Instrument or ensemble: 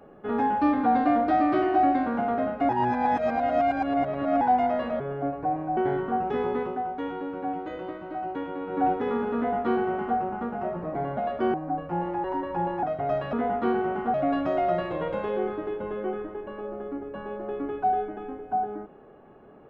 solo piano